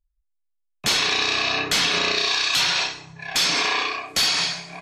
Demolition site metal pipe in concrete hole + Gravity.